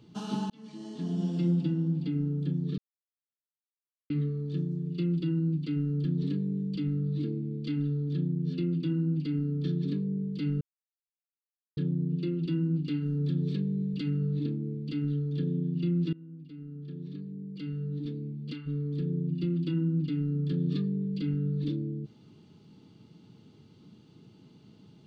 Vcoals used MXL 6036 => ART Studio v3 => computer
Guitar used Sennheiser => FP31 mixer => Tascam DR05.
Edited with Reaper (DAW)
I'm the vocalist and guitar player.
vocals, song, guitar